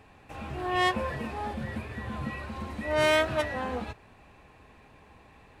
Marcha estudiantil 14 julio - 04 trutrucas y voces
trutrucas y voces varias
lejos de la marcha.
Santiago, Chile, 14 de Julio del 2011.
street, exterior, educacion, gente, nacional, marcha, people, chile, santiago, calle, strike, protesta, trutruca, protest, paro, crowd